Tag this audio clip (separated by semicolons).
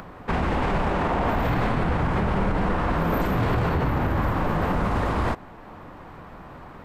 2012; Omsk; Russia; atmo; atmosphere; bridge; cars; noise; road; rumble